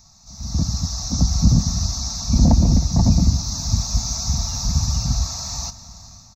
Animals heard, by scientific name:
Magicicada cassini